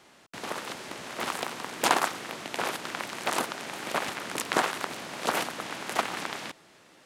Walking on gravel on a hike with wind in the background.
Recorded with a Zoom H4n.
Thank you for using my sound!